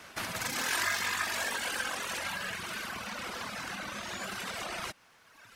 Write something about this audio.
20211010 PlaçaCentreCivicCarrer Humans Traffic Noisy Annoying
Urban Ambience Recording at the square in front of the Baró de Viver Centre Cívic, by Caracas Street, Barcelona, October 2021. Using a Zoom H-1 Recorder.
Annoying, Humans, Noisy, Traffic